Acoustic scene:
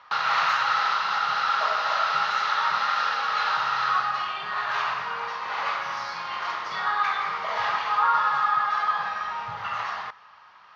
cafe